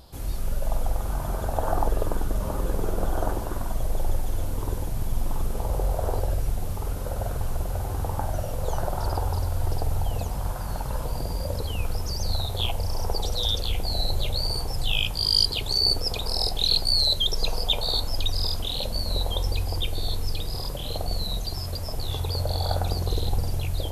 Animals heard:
Eurasian Skylark, Hawaii Amakihi, Warbling White-eye